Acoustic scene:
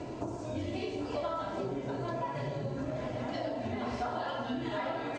cafe